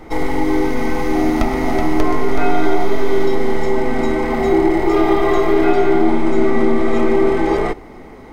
SoundScape One - Mystère
haunted, illbient, thriller